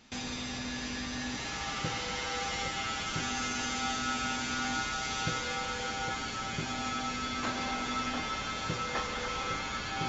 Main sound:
slide rail